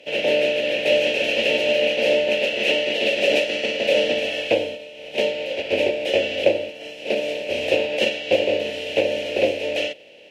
Thailand - Cymbals & Drums
Cymbals, drums, one voice. Folk music outside of Wat Phra That Doi Suthep.
You hear one instrument -besides the drum and the common pair of cymbals- which name I ignore -any help with this will be deeply appreciated!
This instrument apparently is very common in north Thailand and Laos. It consists of cymbals hanging in a wood structure that operates with strings! I mean, a totally alien thing for me.
Sound record it with -sorry- a GoPro camera Hero4, then edited with Audacity.
Ambient, Asia, Buddhism, Chiangmai, Cymbals, Drum, Drums, Folk, Laos, Music, Strings, Temple, Thailand, Traditional